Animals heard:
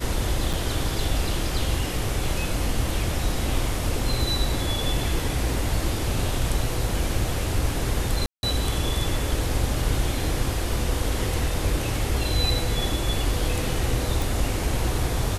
American Robin, Black-capped Chickadee, Ovenbird